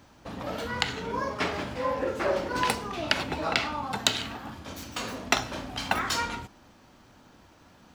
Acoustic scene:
crowded indoor